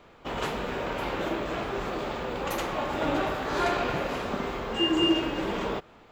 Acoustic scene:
subway station